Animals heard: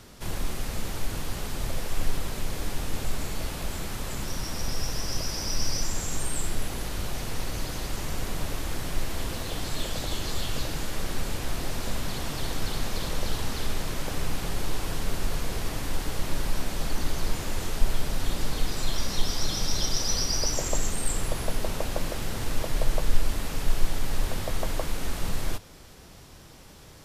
Blackburnian Warbler, Ovenbird, Yellow-bellied Sapsucker